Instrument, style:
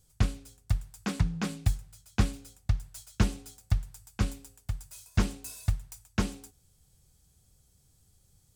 drum kit, dance